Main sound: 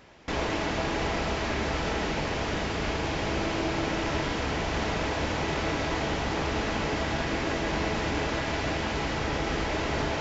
fan